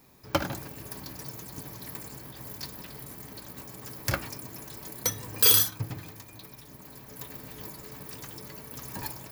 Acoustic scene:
kitchen